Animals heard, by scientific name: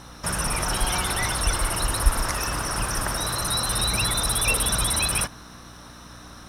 Diceroprocta vitripennis